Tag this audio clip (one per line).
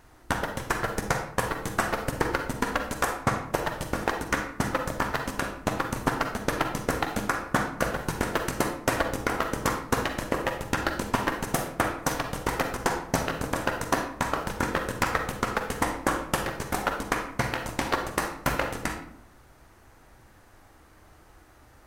Slap
Rhythm
Hand